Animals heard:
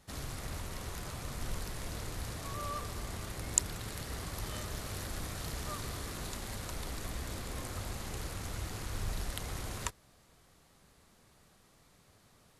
Canada Goose